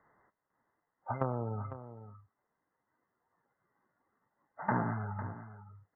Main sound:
sigh